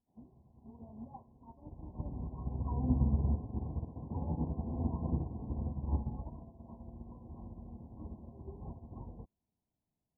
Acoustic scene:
bus